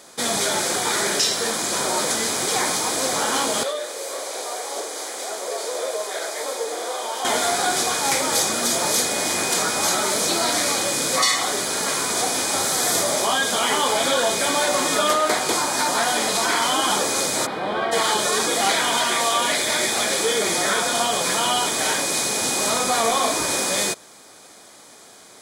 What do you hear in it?
HK fish market
Ambient sound from a small indoor fish market in Hong Kong. The high-pitched tone is not a recording fault; it was actually present in the space. I pulled it down quite a bit using EQ as it was actually much louder on the scene.
Asia, market, Chinese, fish-market, Hong-Kong, fish, China